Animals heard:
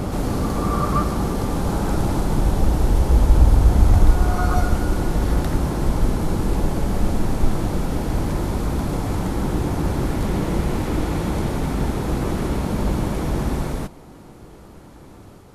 Canada Goose